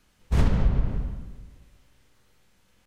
This sample is actually the sound of turning my guitar effect off during a recording. It was treated with epicVerb + stereo enhancement.
bass, boom, hit, processed, reverb